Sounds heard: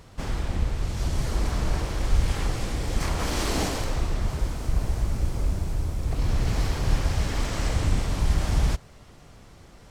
ocean, water